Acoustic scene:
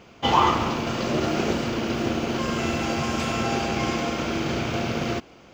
subway